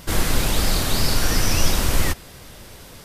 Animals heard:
Northern Cardinal, Northern Parula